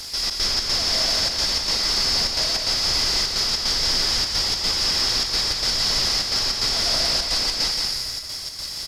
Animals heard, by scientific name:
Physalaemus cuvieri